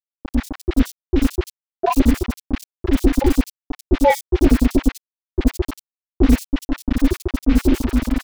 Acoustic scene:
car